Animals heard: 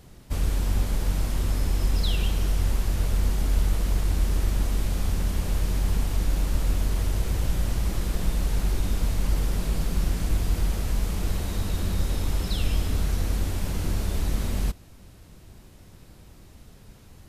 Black-throated Green Warbler, Blue-headed Vireo, Winter Wren